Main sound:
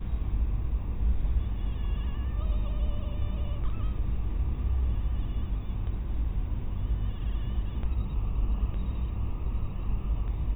mosquito